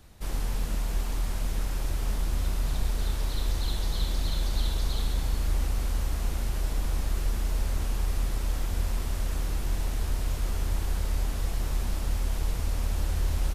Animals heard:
Black-throated Green Warbler, Ovenbird